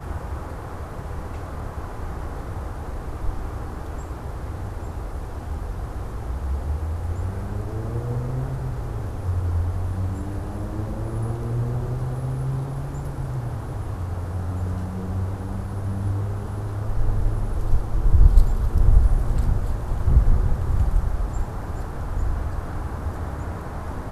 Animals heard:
unidentified bird